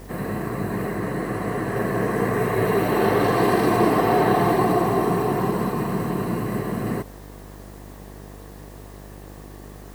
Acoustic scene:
street